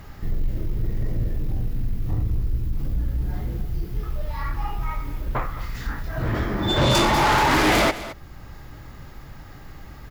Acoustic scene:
elevator